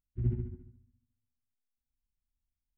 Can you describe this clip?
Robotic UI interaction. The semantic meaning could be teleport, confirmation, error, hover, interaction rejected, and so on depending on the context.
I really appreciate when you people tell how you are using the sounds.